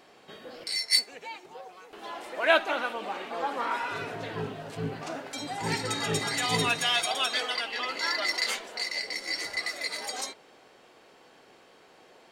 En las tradiciones de pueblos de Castilla y en otros lugares las cualidades sonoras de los instrumentos de cocina eran utilizados musicalmente, en este audio, de los Pastores de Casavieja, podemos escuchar varios de ellos.
Durante la grabación el micrófono se acercó sucesivamente a cada instrumento para resaltarlo en un primer plano sonoro y poder distinguir separadamente su particular sonido, por eso hay cambios de volumen.
Instrumentos: calderillo, zambomba, almirez, bandeja, botella de anís, percutidos o frotados con cucharas, llaves, tenedores; acompañados de voz como era su normal uso.
El sonido fue captado en la calle durante las fiestas navideñas 2014.
In the traditions of towns of Castile and elsewhere the sonic qualities of cooking instruments were used musically, in this audio, of Shepherds of Casavieja, we can hear several of them.